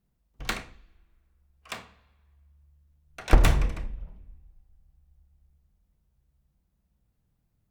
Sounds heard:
slam, door, domestic sounds and home sounds